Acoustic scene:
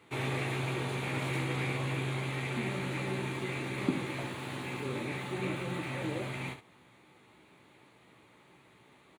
residential area